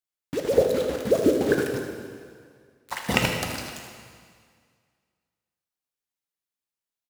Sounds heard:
water, liquid